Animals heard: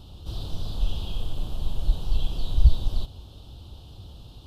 Ovenbird, Red-eyed Vireo